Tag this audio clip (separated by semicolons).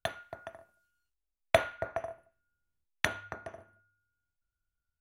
heineken; ORTF; XY120; bounce; bouncing; drop; beer; XY90